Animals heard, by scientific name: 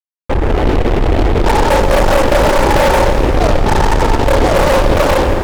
Boana albopunctata, Boana lundii, Physalaemus cuvieri